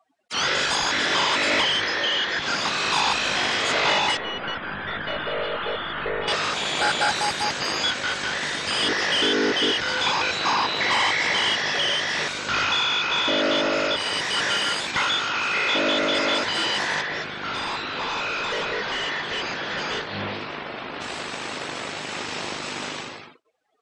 Slow several Morse stations in the short-wave.
electronic, morse, noise, radio, shortwave, static